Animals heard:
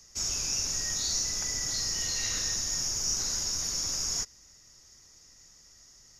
Black-faced Antthrush, Cobalt-winged Parakeet, Hauxwell's Thrush, Mealy Parrot, Thrush-like Wren, unidentified bird